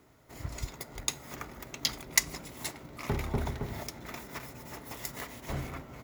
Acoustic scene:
kitchen